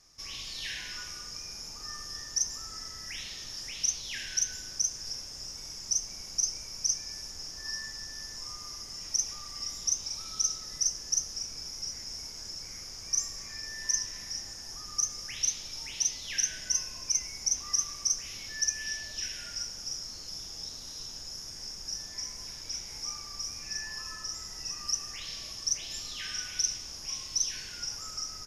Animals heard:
Black-capped Becard, Black-faced Antthrush, Bright-rumped Attila, Buff-breasted Wren, Dusky-capped Greenlet, Gray Antbird, Hauxwell's Thrush, Screaming Piha